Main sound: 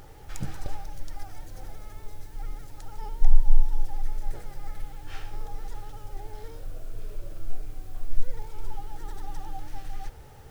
mosquito